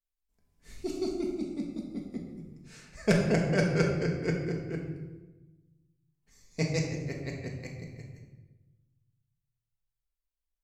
AS076768 Amusement
voice of user AS076768
amusement, diversion, entertainment, human, male, man, recreation, vocal, voice, wordless